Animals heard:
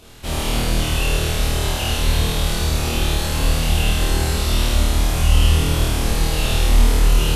Red-eyed Vireo